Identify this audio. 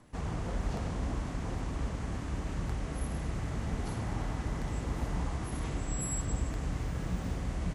Sounds of the city and suburbs recorded with Olympus DS-40 with Sony ECMDS70P. Sounds of traffic downtown in West Palm Beach.
traffic, city, field-recording